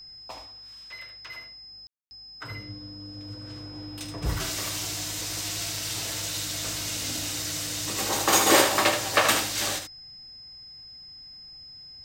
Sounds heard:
cutlery dishes, footsteps, microwave, running water